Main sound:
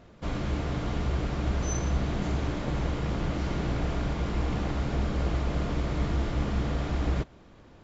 fan